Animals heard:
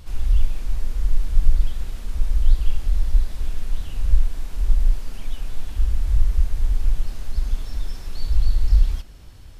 Indigo Bunting, Red-eyed Vireo